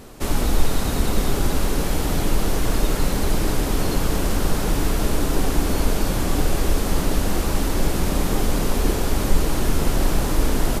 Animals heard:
Winter Wren